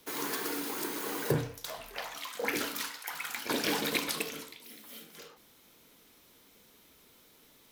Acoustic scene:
restroom